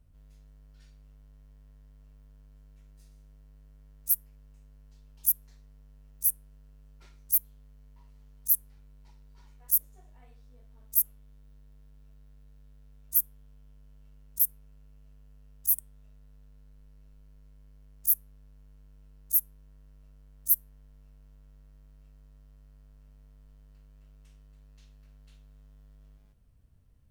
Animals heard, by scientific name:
Eupholidoptera uvarovi